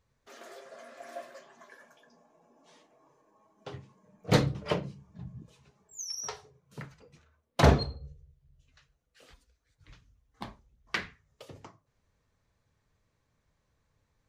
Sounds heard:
door open close, footsteps, toilet flushing